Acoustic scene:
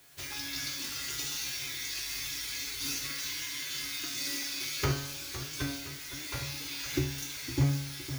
kitchen